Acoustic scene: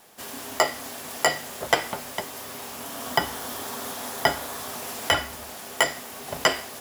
kitchen